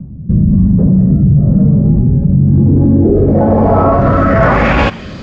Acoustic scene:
cafe